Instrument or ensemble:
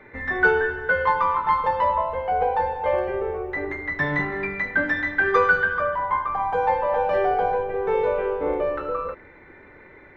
solo piano